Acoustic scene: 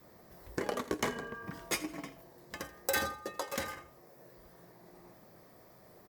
kitchen